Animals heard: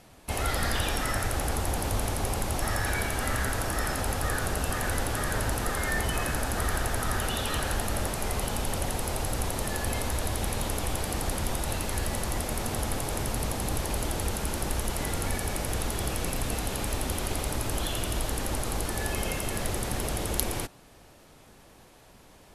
American Crow, Red-eyed Vireo, Wood Thrush